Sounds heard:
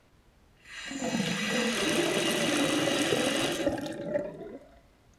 sink (filling or washing), domestic sounds and home sounds